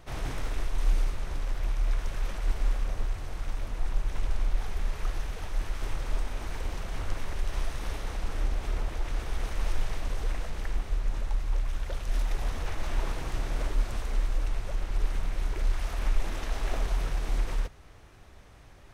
sample pack.
The three samples in this series were recorded simultaneously (from
approximately the same position) with three different standard stereo
microphone arrangements: mid-side (mixed into standard A-B), with a
Jecklin disk, and with a Crown SASS-P quasi-binaural PZM system. To
facilitate comparison, no EQ or other filtering (except
level normalization and mid-side decoding, as needed) has been applied.
The 2'28" recordings capture small, choppy waves breaking against the
rocky shore of the San Francisco Bay at Cesar Chavez Park in
Berkeley, CA (USA) on October 1, 2006. The microphones were positioned
approximately 6 feet (2 meters) from the Bay's edge, oriented toward the
water. A small airplane flying overhead becomes audible at about one
minute into the recording.
This recording was made with a pair of Sennheiser MKH-800
microphones in a mid-side configuration (inside a Rycote blimp).
The "mid" microphone was set to "cardioid" and the "side"